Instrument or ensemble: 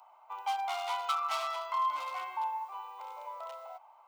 solo piano